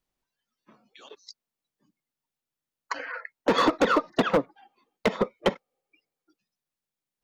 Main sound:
cough